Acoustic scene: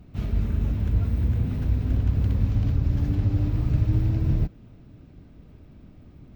bus